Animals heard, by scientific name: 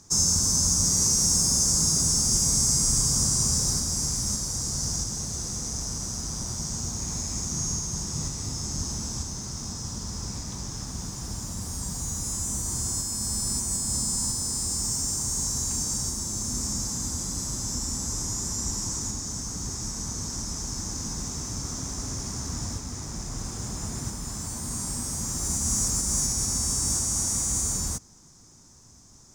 Neotibicen canicularis